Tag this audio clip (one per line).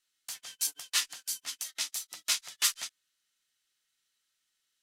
loop
sampler
bpm
drum
ensoniq
stick
90